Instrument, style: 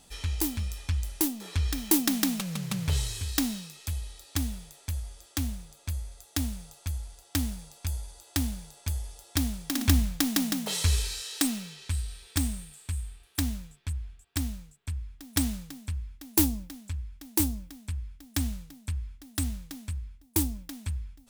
drum kit, rock